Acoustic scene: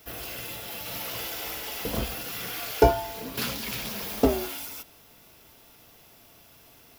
kitchen